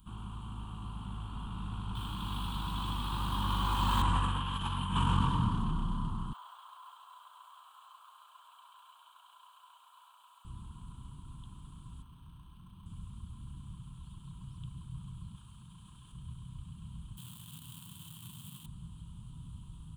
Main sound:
car